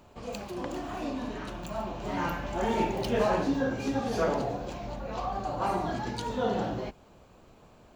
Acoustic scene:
restaurant